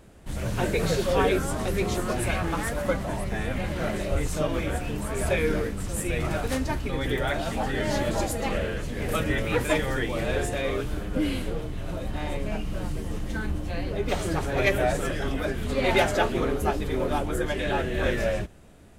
Inside a busy chattery train
Dublin 2018